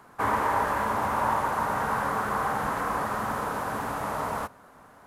0015 Car driveby RL
Car driveby on highway right to left.